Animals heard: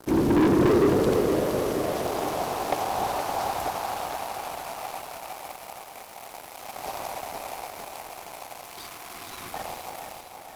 Hawaii Amakihi